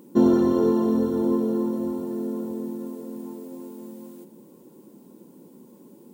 Calm Synthesizer, A
The result of my first quick experimentation with the 'Massive' synthesizer - a cheap and very cliche little loop. I will never have a use for it, so perhaps someone else will (*cough* ringtone *cough*). I have left the ending reverberation in so you can loop it easily in Audacity without clipping or strange reverb silencing. It is at roughly 120BPM and the progression is as follows (in case you wish to add more on top of it):
C major + added 7th (CEGB)
G major + sus. 4th (GBDC)
A minor + sus. 9th (ACEB)
F major + sus. 2nd + sharp 4th (FACGB)
An example of how you might credit is by putting this in the description/credits:
Originally created on 31st May 2016 using the "Massive" synthesizer and Cubase.
120, BPM, calm, electronic, loop, major, pad, peace, peaceful, synth, synthesiser, synthesizer